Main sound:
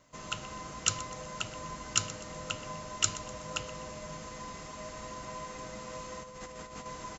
valve